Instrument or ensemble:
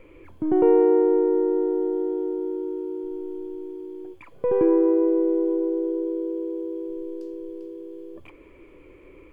electric guitar